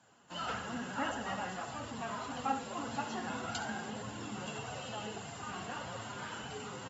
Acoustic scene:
restaurant